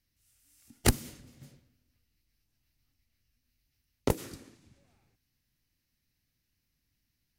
Fireworks recorded using a combination of Tascam DR-05 onboard mics and Tascam DR-60 using a stereo pair of lavalier mics and a Sennheiser MD421. I removed some voices with Izotope RX 5, then added some low punch and high crispness with EQ.
bang, crackle, fireworks, pop, whiz